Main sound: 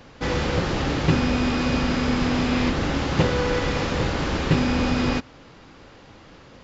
slide rail